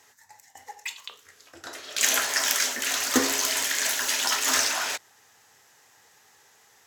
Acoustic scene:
restroom